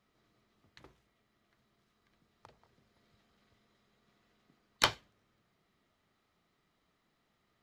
Cabin Porch Screen Door slamming
Closing wood cabin screen door with rusty spring
cabin, close, creak, creaky, door, open, screen, squeak, squeaky, wood, wooden